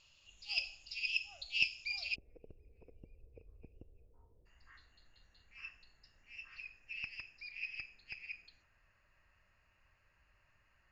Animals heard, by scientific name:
Dendropsophus minutus, Dendropsophus nanus, Physalaemus cuvieri, Scinax fuscovarius